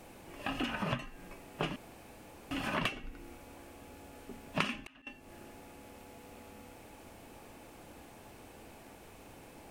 cover sound
A cover :stew pan.
Use this sound like the opening of diver helmet.